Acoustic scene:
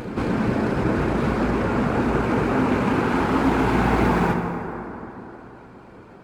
street